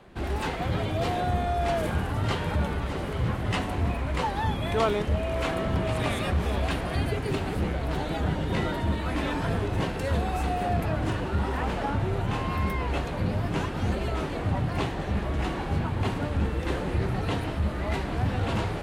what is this
besaton por la educacion 05 - batucada constante
Besatón por la educación chilena, Plaza de Armas, Santiago de Chile, 6 de Julio 2011.
Batucadas.
armas, batucada, besaton, chile, crowd, de, educacion, estudiantes, plaza, protest, protesta, santiago